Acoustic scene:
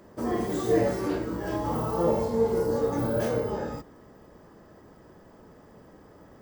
crowded indoor